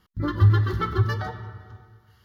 true question answer audio for apps